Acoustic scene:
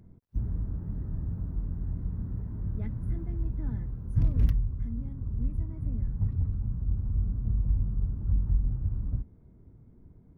car